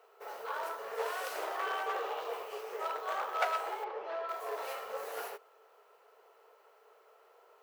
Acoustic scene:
cafe